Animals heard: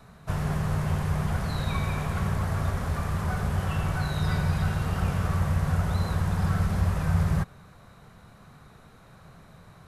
Baltimore Oriole, Canada Goose, Eastern Phoebe, Red-winged Blackbird